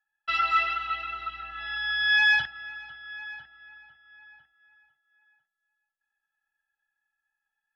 guitar swell 11
guitar with octafuzz delay and volume pedal
ambient, delay, distorted